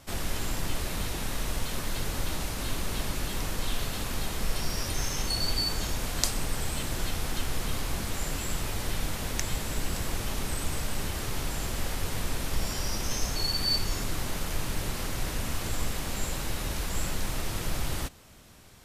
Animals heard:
Black-throated Green Warbler, Golden-crowned Kinglet, Red-breasted Nuthatch